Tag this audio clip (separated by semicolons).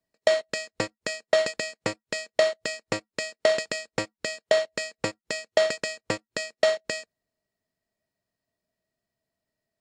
toy; percussion; Yamaha; PSS130; loop; electronic; rhythm